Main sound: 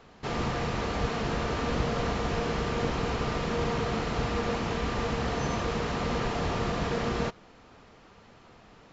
fan